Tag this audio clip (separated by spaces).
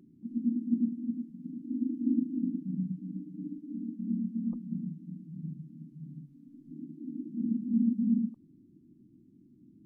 ambient flanger spacial stereo additive-synthesis